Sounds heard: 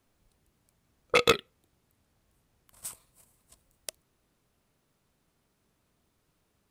burping and eructation